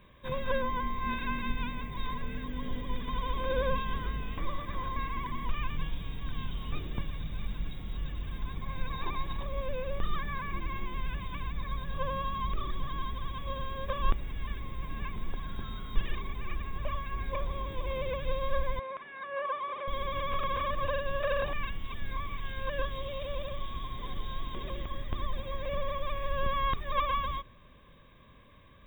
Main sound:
mosquito